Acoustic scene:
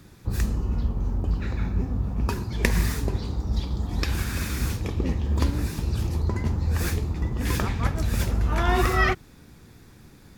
park